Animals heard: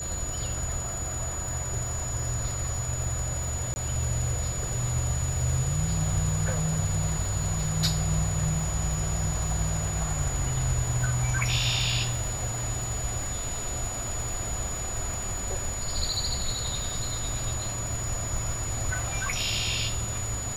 Red-winged Blackbird